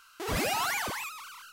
SFX Powerup 29
8-bit retro chipsound chip 8bit chiptune powerup video-game